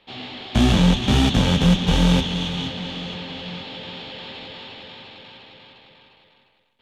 gabber synth supa fricked
hardcore, neurofunk, hardstyle, 170, synth, gabber, schranz, jungle, riff